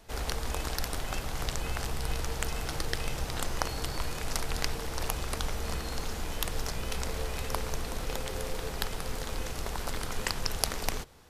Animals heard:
Black-throated Green Warbler, Red-breasted Nuthatch